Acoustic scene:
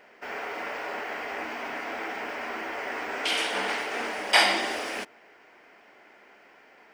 elevator